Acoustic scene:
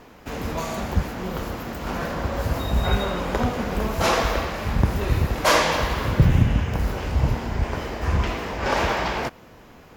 subway station